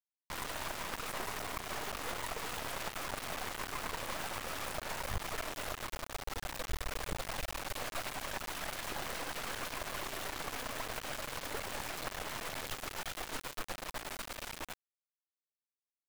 Running Water
A calm small river of water running.
This record was taken in the French Mountains, during the beginning of the spring.
relaxing, out, ambience, field-recording, river, flow, nature, calm, flowing, water, brook, peacefull, liquid, running, ambient, stream, trickle